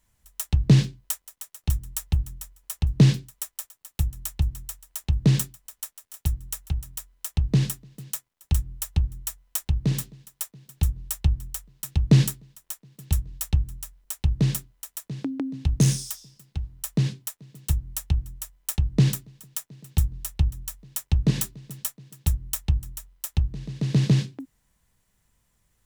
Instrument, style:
drum kit, afrocuban